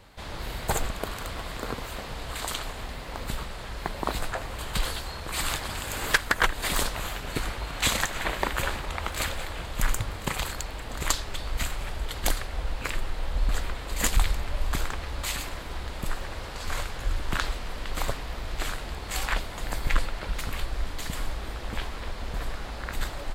saturday walk in the park
Just me taking a little walk in the park in Varde, in Denmark. The path brings me in different places, so you can hear footsteps in grabble, in leafs and in forrest soil.
Recorded with a Sony minidisc MZ-R30 with binaural in-ear microphones. Edited in Audacity 1.3.5-beta on ubuntu 8.04.2 linux.
ambience, walking, grabble, park, fieldrecording, binaural